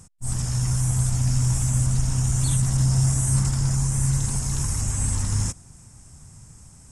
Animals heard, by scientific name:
Amphipsalta zelandica